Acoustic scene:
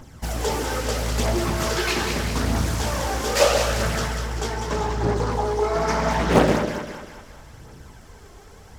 cafe